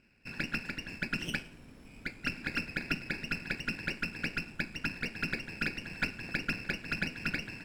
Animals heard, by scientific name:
Dendropsophus minutus, Dendropsophus nanus, Leptodactylus podicipinus